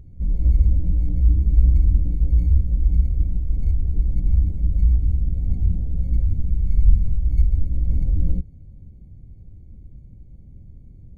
It can be described as an energy shield pulsating. Furthermore analysis dictates that can be sound as an anti-gravity engine or an energy whirling guroscope as a cental matrix of a spaceship. The constraction of the sound consists of an ambient meditative soundtrack "transmuted" using lower tones frequenses, raising bass and phaser pack. Sound application system Audacity.
vibration, drone, noise, Humming, Phaser, Spaceship, engine, atmosphere, soundscape, sounddesign, sci-fi, scape, ambience, Energy, ambient